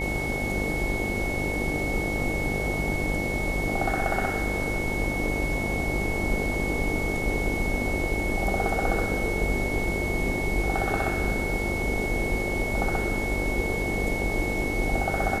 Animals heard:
unidentified bird